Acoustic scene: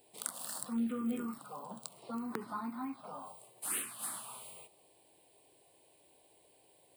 bus